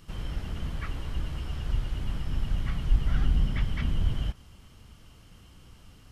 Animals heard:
Montezuma Oropendola